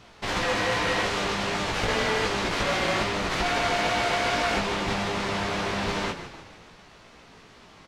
AT&T Cordless Phone dtmf AM Radio
Electro-magnetic interference from an AT&T; cordless phone handset CL82301 when held near the internal Ferrite antenna on the back right of a 13-year-old boombox set to the bottom end of the AM broadcast band. Recorded with Goldwave from line-in.
The recording starts with tones from the phone on standby near the radio. You hear a series of nearly pure tones. The phone comes on and you hear a distorted dial tone. Then you hear distorted dtmf tones 1 through 0, then a ring. I disconnect and the phone continues sending to the base for a few seconds so you just hear a hum, then the idle tones are heard. For some reason the tones are at a different pitch and speed on different days or at different times of the day.
am-radio, beep, buzz, cordless-phone, dial-tone, digital, distorted, dtmf, electro-magnetic, electronic, EMF, EMI, glitch, hum, interference, noise, pulse, radio-interference, t, tones